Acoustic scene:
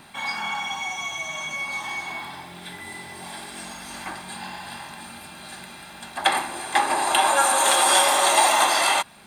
subway